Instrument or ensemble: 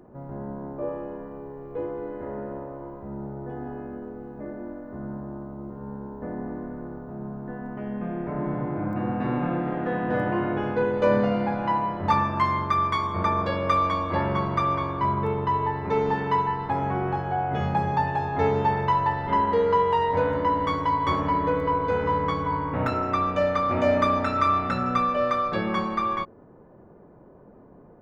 solo piano